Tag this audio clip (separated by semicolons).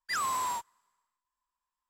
fauna; sfx; creature; vocalization; animal; sci-fi; sound-effect; synthetic; alien